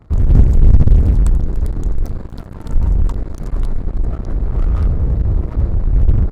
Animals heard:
Canada Goose